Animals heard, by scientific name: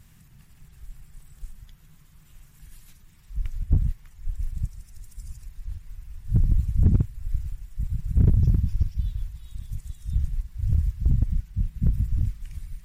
Chrysochraon dispar